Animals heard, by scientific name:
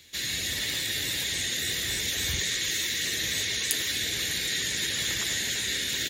Psaltoda harrisii